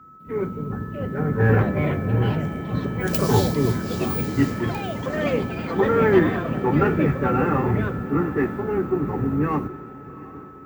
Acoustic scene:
car